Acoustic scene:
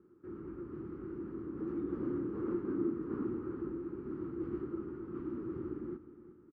subway